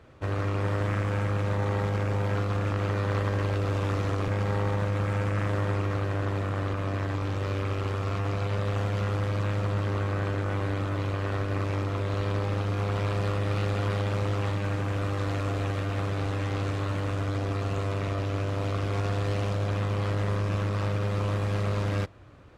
Prop Plane
Single Propeller aircraft flying in the sky. Loops just fine.